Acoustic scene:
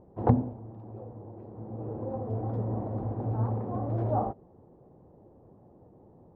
crowded indoor